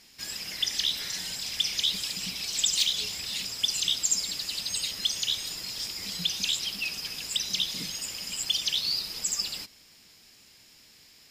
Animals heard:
Singing Cisticola